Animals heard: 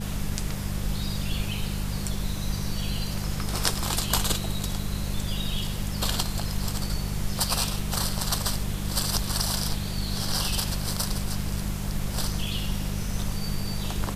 Black-throated Green Warbler, Eastern Wood pewee, Red-eyed Vireo, Winter Wren